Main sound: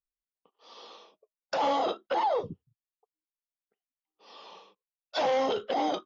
cough